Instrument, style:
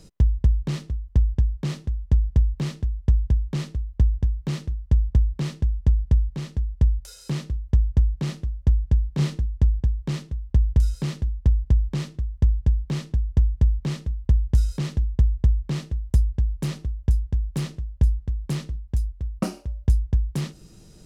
drum kit, rock